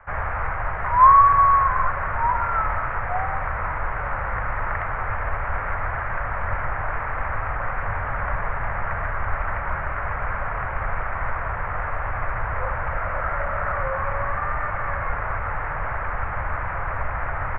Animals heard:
Common Potoo